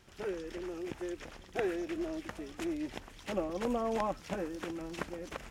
Tapirapé hèlonamotchépi
Tapirape Native indians are singing while dancing in circle.
barefoot steps, sounds from the necklaces,
Mato Grosso, Brazil, 2009
More songs from the Tapirape nation in this pack:
Recorded with Schoeps AB ORTF
recorded on Sounddevice 744T